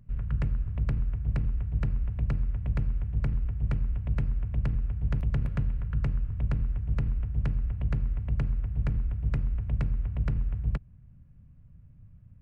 Experimental Kick Loops (6)
A collection of low end bass kick loops perfect for techno,experimental and rhythmic electronic music. Loop audio files.
dance, sound, groove, rhythm, end, loop, design, percussion-loop, groovy, 4, rhythmic, percs, drum-loop, drum, kick, beat, Low, bass, Techno, 120BPM, BARS, 2BARS